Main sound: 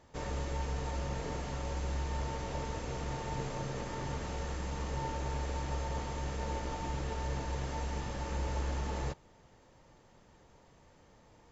fan